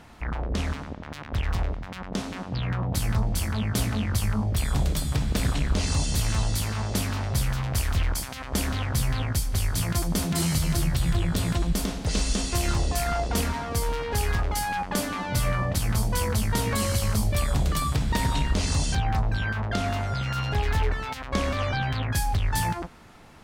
Short but effective original gamer's loop at 150 BPM, Key of D-minor.